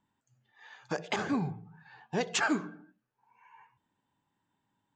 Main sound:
sneeze